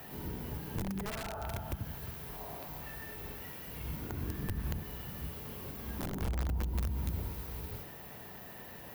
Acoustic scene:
elevator